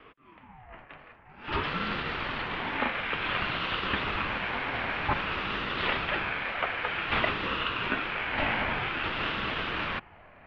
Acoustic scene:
kitchen